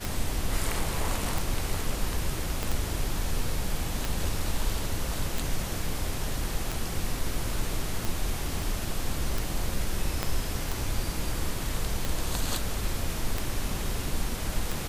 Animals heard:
Black-throated Green Warbler